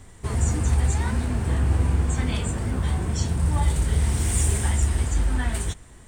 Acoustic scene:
bus